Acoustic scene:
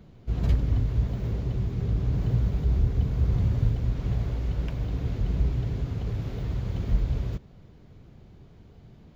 car